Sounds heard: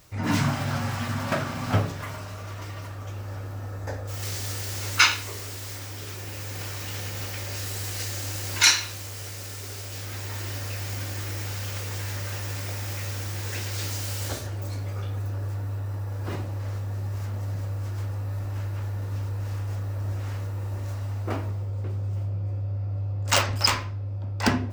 door open close, running water, toilet flushing